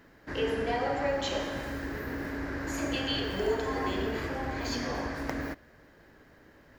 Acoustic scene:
subway station